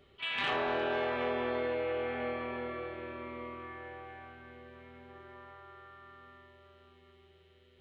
twangy electric guitar 2.16-2.20
guitar clean electric
electric, twangy